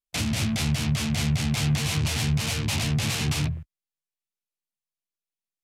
DIST GUIT 150BPM 10
Metal guitar loops none of them have been trimmed. they are all 440 A with the low E dropped to D all at 150BPM
DUST-BOWL-METAL-SHOW, REVEREND-BJ-MCBRIDE, 2-IN-THE-CHEST